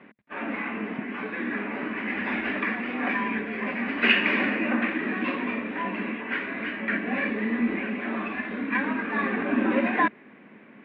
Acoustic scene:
restaurant